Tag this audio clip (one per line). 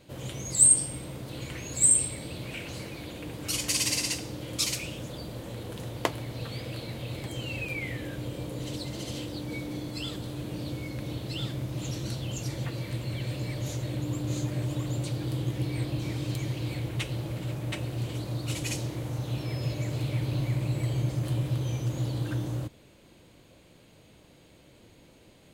spring
town-sounds
birds
field-recording
morning
waking-up
april-morning
starling